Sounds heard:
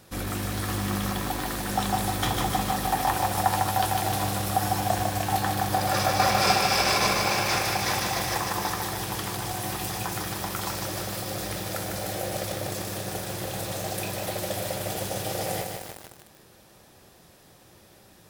coffee machine, microwave, running water